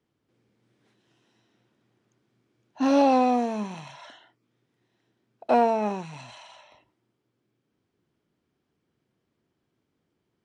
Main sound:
sigh